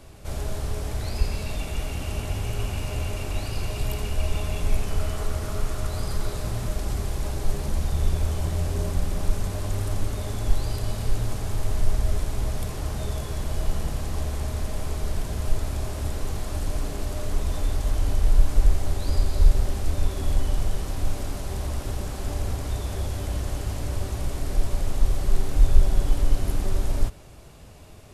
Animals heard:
Black-capped Chickadee, Eastern Phoebe, Northern Flicker, unidentified bird